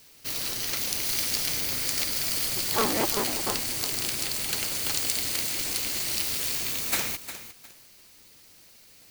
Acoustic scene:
restaurant